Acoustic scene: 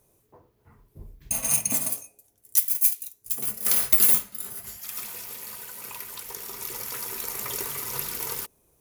kitchen